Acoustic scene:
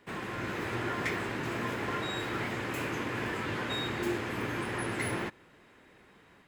subway station